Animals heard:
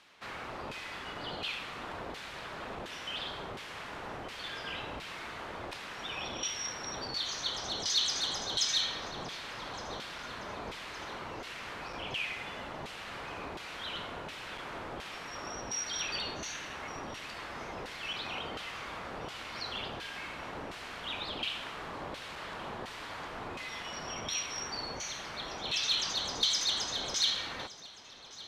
Black-throated Green Warbler, Ovenbird, Red-eyed Vireo, Wood Thrush